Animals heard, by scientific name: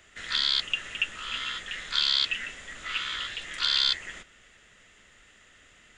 Boana bischoffi, Scinax perereca, Sphaenorhynchus surdus